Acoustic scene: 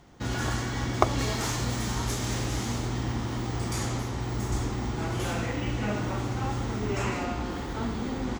cafe